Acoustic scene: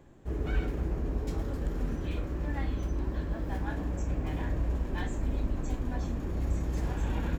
bus